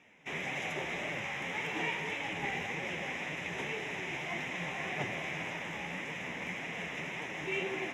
Hanover Lane Rain
Ambience of Dublin City Centre during a heavy rain shower. Walla of 'locals' coming from nearby tunnel. Jeep and trailer arrive halfway through.
Recorded with Rode NT-4 and Marantz PMD-661. Processed in Izotope RX.
Cars, Chatter, Dublin, Local, Noise, Rain, Rumble, Sounds, Walla, Weather